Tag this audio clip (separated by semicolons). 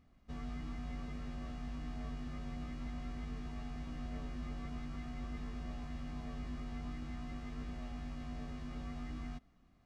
suspenseful; Movie; Film; Spooky; Ambience; Dark; Drone; Free; Ambiance; Horror; Atmosphere; Cinematic; Ambient